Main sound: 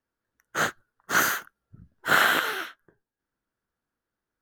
sniff